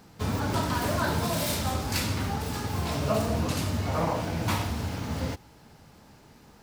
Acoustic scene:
cafe